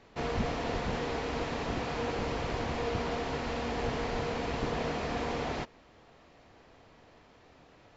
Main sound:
fan